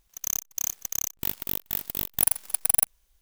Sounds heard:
insect, wild animals, animal